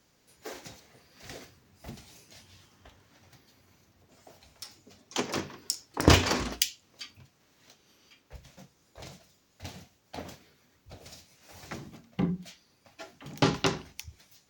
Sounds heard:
footsteps, wardrobe drawer open close, window open close